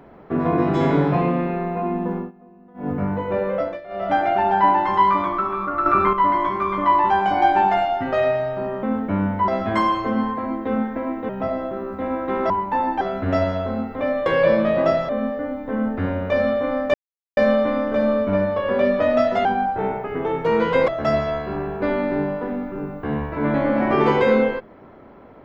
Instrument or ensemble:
solo piano